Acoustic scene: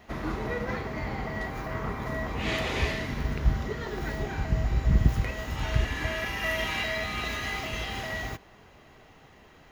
residential area